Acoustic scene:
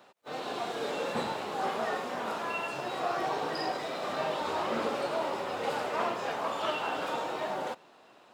crowded indoor